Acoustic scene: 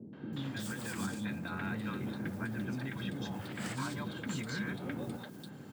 car